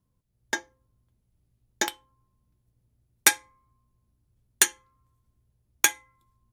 pop can hits
Small metallic impacts from hitting an empty aluminium can.
can, metal, impact